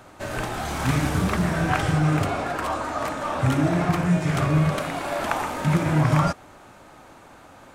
Protest-Recording-1
Protests on the streets of Kerala, India in January 2019
parade, people, political